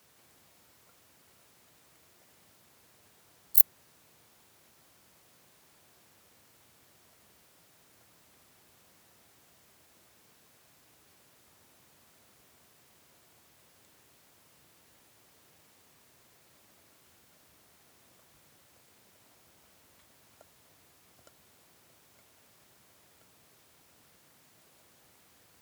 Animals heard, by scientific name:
Pholidoptera griseoaptera